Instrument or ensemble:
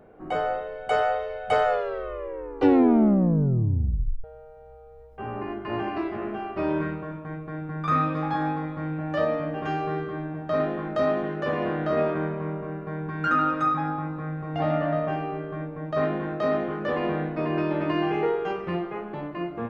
solo piano